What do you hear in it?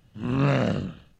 Zombie Roar 5
Recorded and edited for a zombie flash game.
roar, undead, zombie